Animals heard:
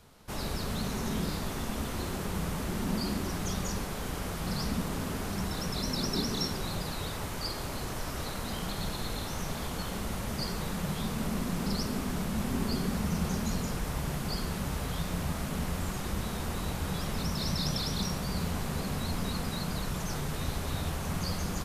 Dusky Flycatcher, Fox Sparrow, MacGillivray's Warbler, Mountain Chickadee, Wilson's Warbler, Yellow-rumped Warbler